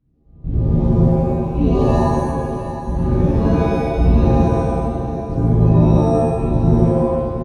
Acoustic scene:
car